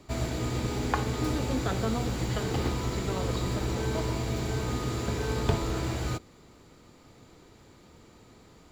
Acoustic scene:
cafe